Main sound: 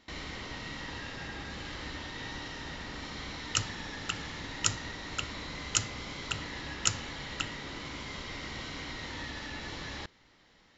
valve